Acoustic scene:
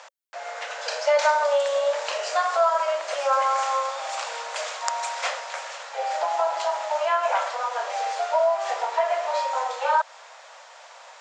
crowded indoor